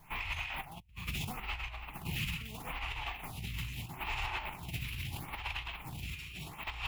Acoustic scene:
crowded indoor